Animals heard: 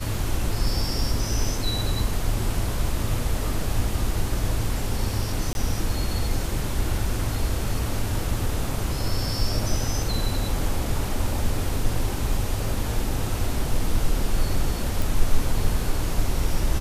Black-throated Green Warbler